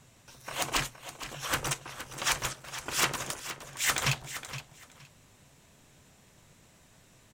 Scissors cutting paper, that's about it